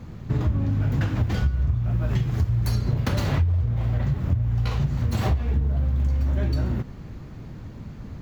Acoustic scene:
cafe